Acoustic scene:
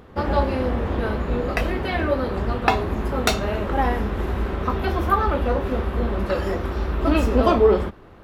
restaurant